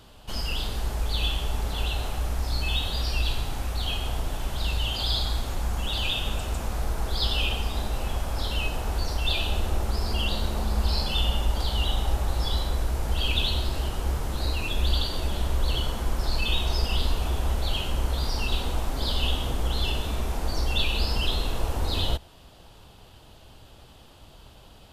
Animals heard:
Black-and-white Warbler, Red-eyed Vireo